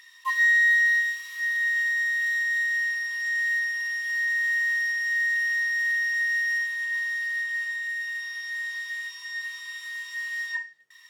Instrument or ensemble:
baroque soprano recorder